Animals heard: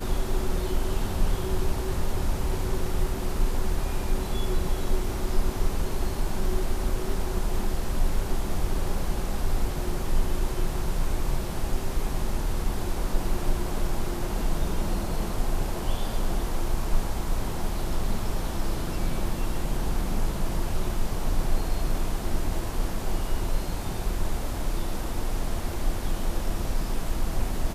Black-throated Green Warbler, Blue-headed Vireo, Hermit Thrush, Ovenbird, Winter Wren